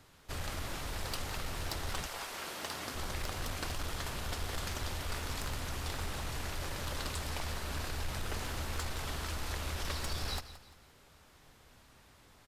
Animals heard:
Ovenbird